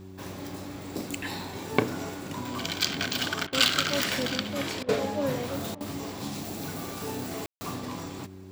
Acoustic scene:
cafe